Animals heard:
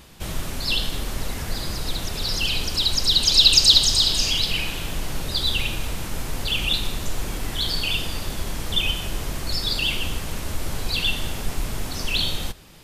Eastern Wood pewee, Ovenbird, Red-eyed Vireo